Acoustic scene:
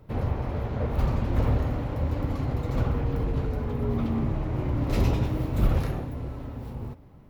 bus